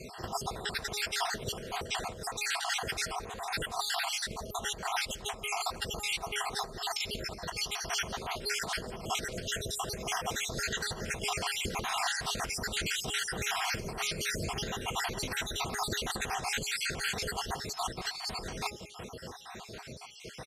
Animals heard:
Black-throated Green Warbler